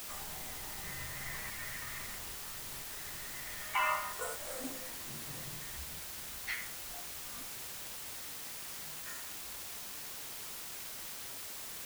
bas gdwl hit
quiet lowercase sound